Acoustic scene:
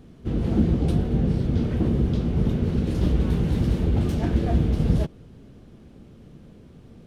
subway